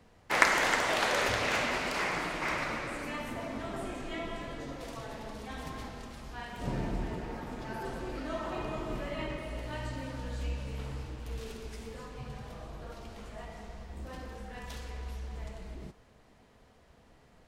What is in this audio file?
cathedral applause
The applauses after a choir concert in a cathedral I've recorded last week. Hope someone will find in useful :)
hand-clapping, applauding, applause, auditorium, clapping, audience, cathedral, clap